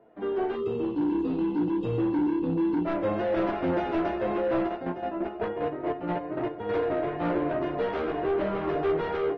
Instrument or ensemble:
solo piano